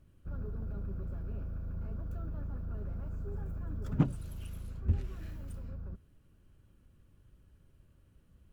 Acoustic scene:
car